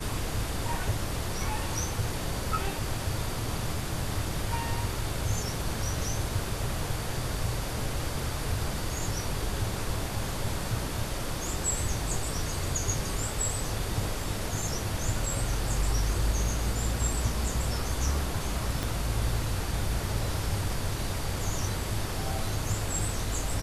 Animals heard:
Chestnut-capped Brushfinch